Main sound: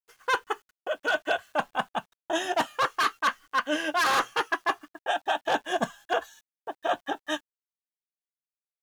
laughter